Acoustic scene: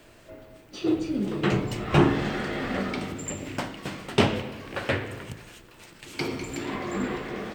elevator